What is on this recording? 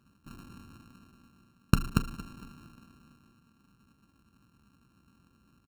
Heart Beating 128bpm
Heart Beating 128 bpm
Beating, Deep, Free, Hall, Heart, Hit, Impact